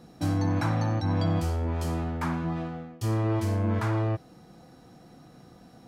Calm & relaxing music
You can use this loop for any of your needs. Enjoy. Created in JummBox/BeepBox.
atmosphere, background, calm, game, loop, melody, music, ost, peace, peaceful, relaxing, sample, slow, soothing, soundtrack, theme